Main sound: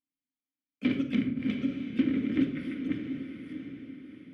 throat clearing